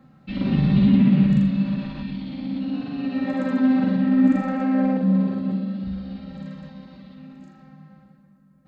A brief abstract soundscape utilizing samples manipulated in Alchemy, recorded live to disc in Logic and processed in BIAS Peak.
abstract, electronic, feedback, processed, resonance, soundscape